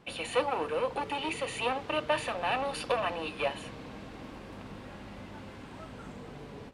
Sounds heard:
subway and metro and underground, rail transport, vehicle